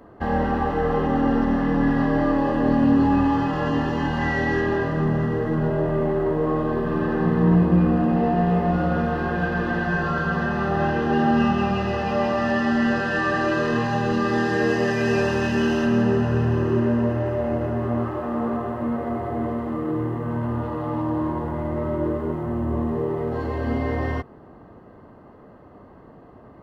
Synth creature or something
oooo
acousmatic electronic experimental film sound-design
ambience, creature, synth, synths, trance, electronic